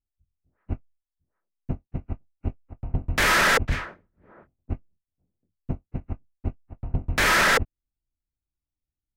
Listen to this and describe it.
Massive Loop -11
A four bar electronic loop at 120 bpm created with the Massive ensemble within Reaktor 5 from Native Instruments. A loop with an experimental industrial feel. Normalised and mastered using several plugins within Cubase SX.
electro, loop, electronic, industrial, rhythmic, 120bpm